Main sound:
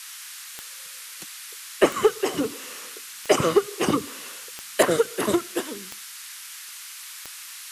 cough